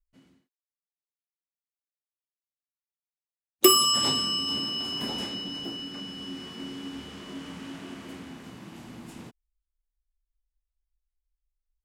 elevator bell dings closeup nice
bell, close, dings, elevator